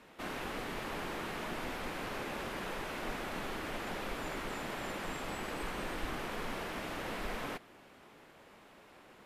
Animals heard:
Golden-crowned Kinglet